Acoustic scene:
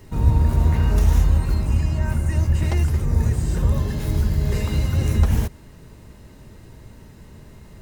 car